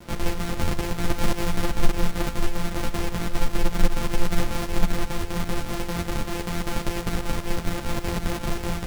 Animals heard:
unidentified bird